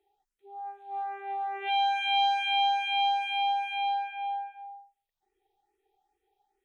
Sax Alto - G5 - bad-attack
Part of the Good-sounds dataset of monophonic instrumental sounds.
instrument::sax_alto
note::G
octave::5
midi note::67
good-sounds-id::4729
Intentionally played as an example of bad-attack
G5, alto, good-sounds, multisample, neumann-U87, sax, single-note